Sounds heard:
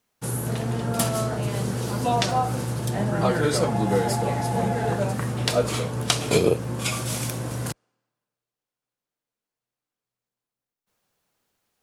burping and eructation